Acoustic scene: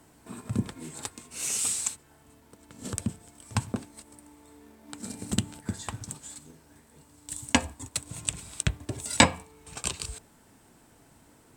kitchen